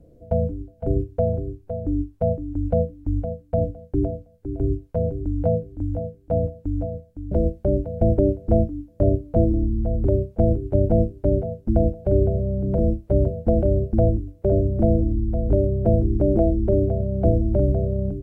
16 Bar Interlock with Delay + Reverb at 88 Bpm
(use PO-12 018)
215, 88bpm, cheap, delay, distortion, drum, drum-loop, drums, engineering, interlock, loop, machine, meniki, Monday, mxr, operator, organ, percussion-loop, po-12, pocket, PSR, reverb, rhythm, teenage, Yamaha